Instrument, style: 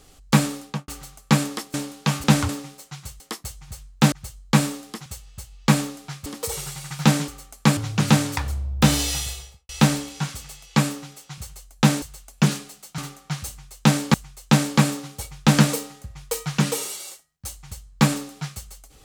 drum kit, latin